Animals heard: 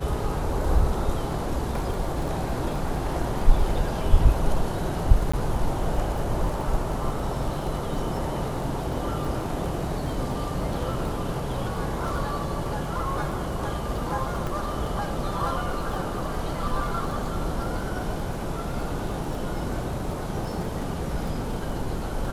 Canada Goose, Red-winged Blackbird